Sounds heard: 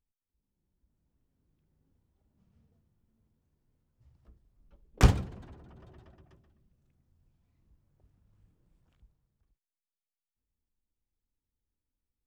motor vehicle (road), vehicle